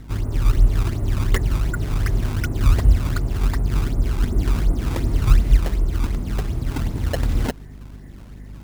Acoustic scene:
car